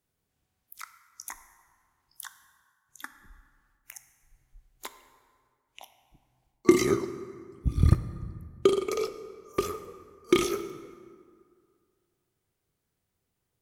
throat, mouth and nasal sounds
Collection of various common sounds that humans make with mouth and nose (coughing, burping, breathing, ...), processed (selection, noise removal, ...) to be immediately usable.
coughing, mouth, belch